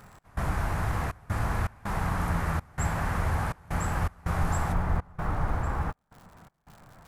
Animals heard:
Black-capped Chickadee